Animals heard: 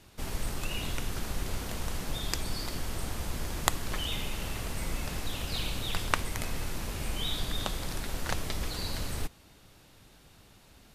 American Robin, Blue-headed Vireo